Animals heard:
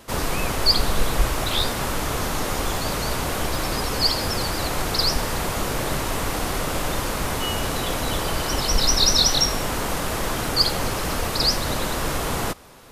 Dusky Flycatcher, MacGillivray's Warbler, Yellow-rumped Warbler